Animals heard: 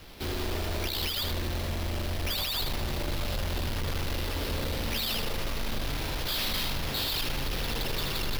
Eurasian Skylark, Hawaii Amakihi